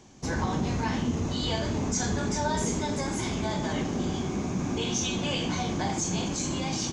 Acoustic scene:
subway